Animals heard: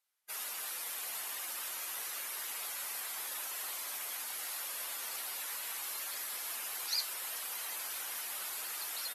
Hawaii Amakihi